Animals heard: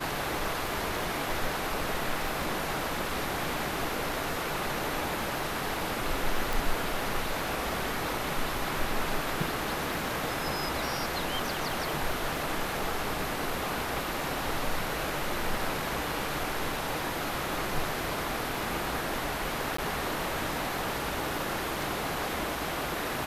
White-crowned Sparrow